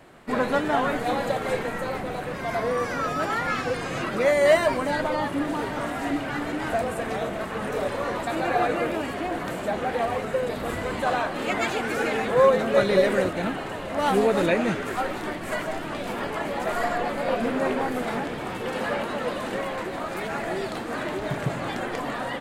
India outdoor crowd
India, Kolhapur, crowd near the Mahalakshmi Temple
Schoeps ORTF